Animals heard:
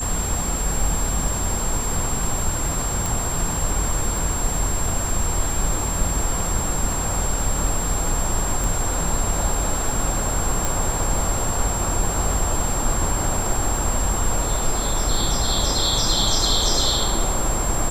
Ovenbird